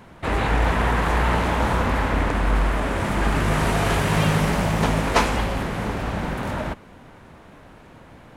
Gower Street entrance - UCL (University College London)
Field recording at UCL's main entrance on Gower Street. Recorded 4 December, 2012 in stereo on Zoom H4N with windscreen.
academic, bustle, feet, noise, Gower-Street, London, University-College-London, academia, street, bus, traffic, field-recording, UCL